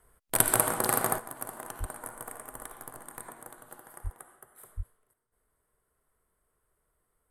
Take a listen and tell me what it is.
ping pong 2
Many ping pong balls quicking on a table with reverber recorded witn a TASCAM DR-40
balls, pong